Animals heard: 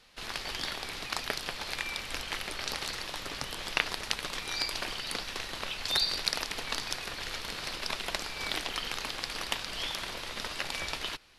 Apapane, Iiwi